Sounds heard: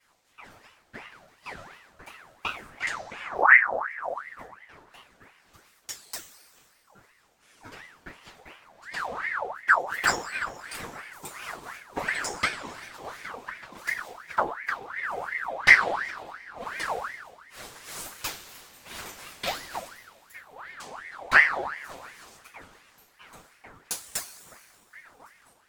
door open close, footsteps, light switch, wardrobe drawer open close